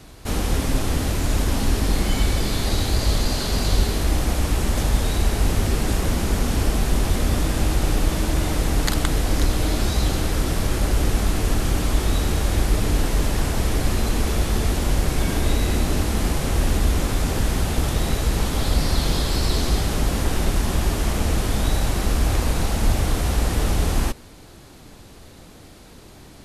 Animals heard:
Common Yellowthroat, Ovenbird, Wood Thrush